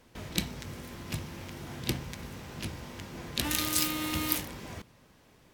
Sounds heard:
car, motor vehicle (road), vehicle